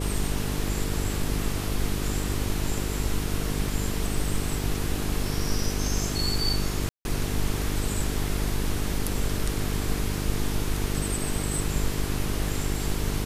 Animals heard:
Black-throated Green Warbler, Golden-crowned Kinglet